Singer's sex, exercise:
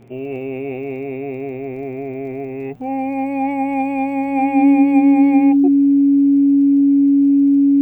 male, long tones